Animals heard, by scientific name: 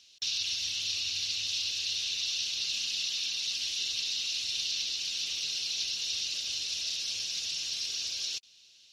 Thopha saccata